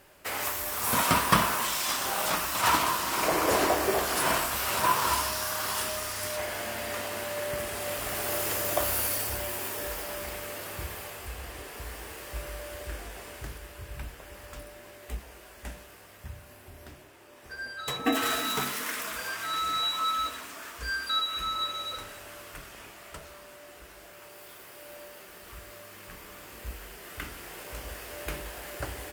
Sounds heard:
bell ringing, footsteps, toilet flushing, vacuum cleaner